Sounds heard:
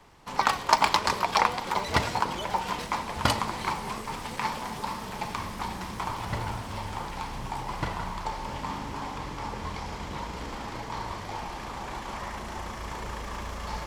livestock and farm animals and working animals, animal